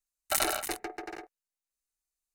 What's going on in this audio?
Smashing a Wooden Container
This is for a video game I was making, but I figured it would be a good idea to share this with everyone.
This is supposed to be the sound of a wooden container being violently smashed open, such as a barrel or a box, or even possibly a wooden wall.
I borrowed a few sounds from the site, tweaked a little of course, and also added some powerful white noise effects to indicate a hard smash. With some layering with twigs cracking and pieces of wood falling on the floor, I think it sounds pretty authentic... or as authentic as it can get!